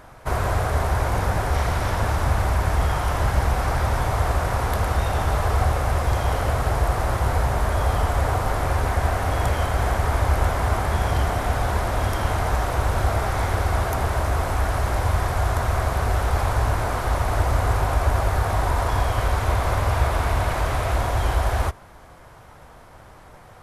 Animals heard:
Blue Jay